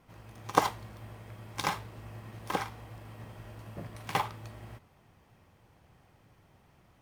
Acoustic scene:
kitchen